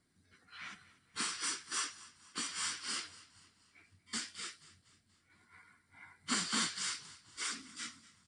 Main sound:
sniff